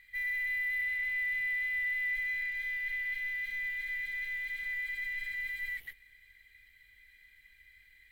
FR.CTC.08.CoyuyoS.007.B
intense cicada (Quesada Gigas) ambience